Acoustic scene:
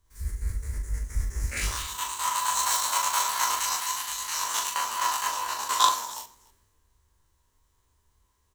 restroom